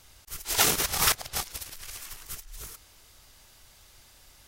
foil being crumbled
MTC500-M002-s13foil, awayrewind, crumblereverseswoosh